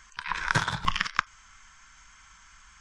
note: these samples maybe useful for horror media.
smiles to weebrian for the inspiration, the salads on me (literally)
(if this sound isn't what you're after, try another from the series)
effects, horror-effects, neck, horror, break, squelch, fx, arm, horror-fx, bones, torso, limbs, flesh, leg